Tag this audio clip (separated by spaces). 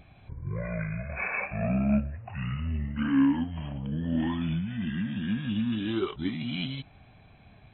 FX Glitch Malfunction Strange Tape